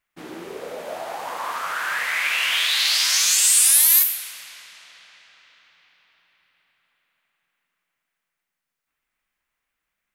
Simple uplifting sound, made on a rainy sunday. Try to use it in my trance music production.